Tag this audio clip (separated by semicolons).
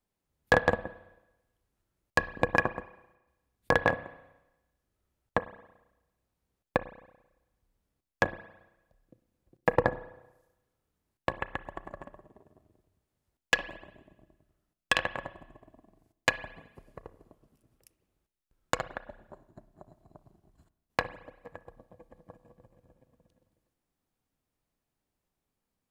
caida; close-up; drop; impact; madera; wood